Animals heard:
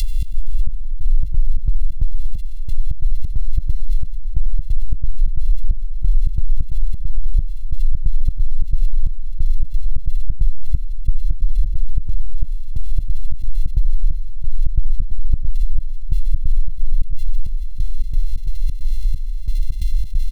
Black-throated Green Warbler, Red-eyed Vireo